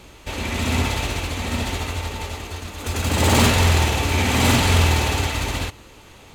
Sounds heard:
motorcycle, motor vehicle (road), vehicle